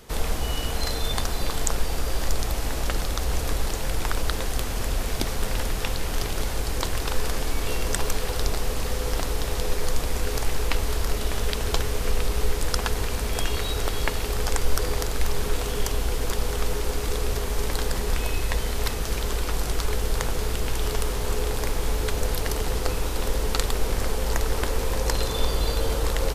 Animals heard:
Black-throated Green Warbler, Hermit Thrush